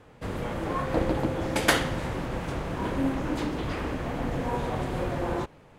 trainstation atmopheric+door 001
train doors + general platform sound
door-sound, field-recording, platform, rail, railway, railway-station, station, train, trains